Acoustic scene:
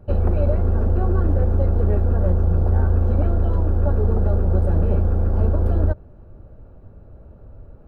car